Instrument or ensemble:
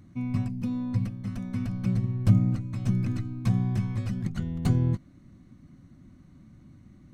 acoustic guitar